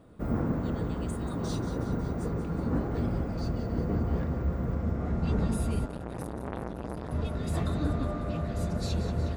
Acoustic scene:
subway